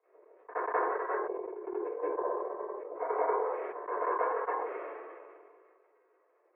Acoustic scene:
kitchen